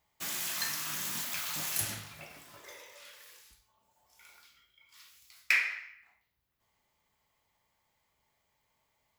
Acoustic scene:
restroom